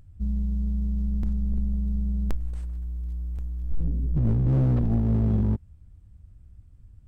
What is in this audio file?
Suspense, Orchestral, Thriller